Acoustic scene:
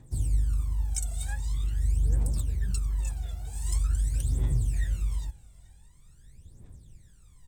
car